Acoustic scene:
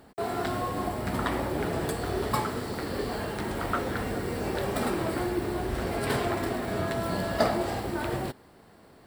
restaurant